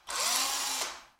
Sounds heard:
engine, drill, power tool, tools